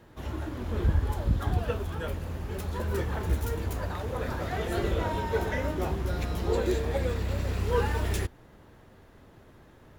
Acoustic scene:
restaurant